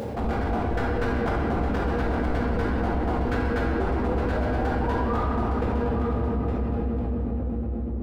weird synth sound effect for intro or video game
fun, weird, new-age, synthesized, low, bass, intro, ambient, loop